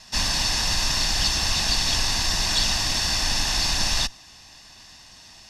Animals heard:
House Finch